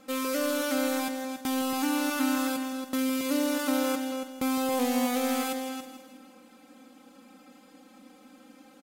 Backing Synth 3
Backing synth used in Anthem 2007 by my band WaveSounds.
162-bpm, distorted, synth